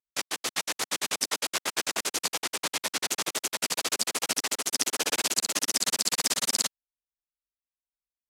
Metallic sound first granulated, then combfiltered, then waveshaped. Very resonant.
comb, grain, metal, resonance, waveshape